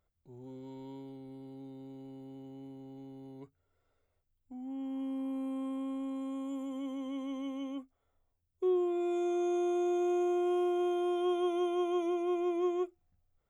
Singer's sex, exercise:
male, long tones